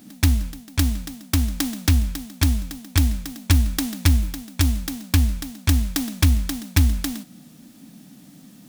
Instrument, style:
drum kit, rock